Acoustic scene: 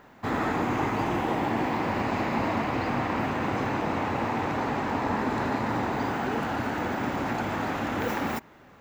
street